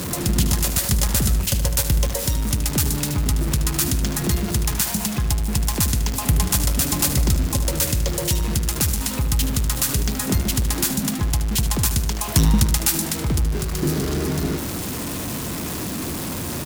une chansson pr dancer